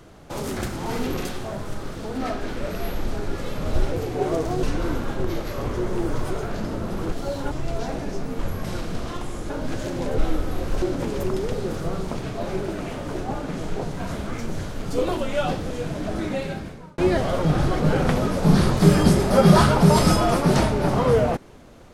Recorded walking over the Nieuwendijk shoppingstreet in Amsterdam, Holland. You can hear people talking and music as I walk along the shops.
crowd, amsterdam, music, field-recording, shopping-area, exterior